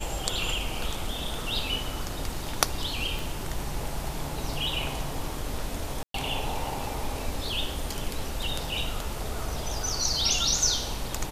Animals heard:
American Crow, Black-capped Chickadee, Chestnut-sided Warbler, Red-eyed Vireo, Rose-breasted Grosbeak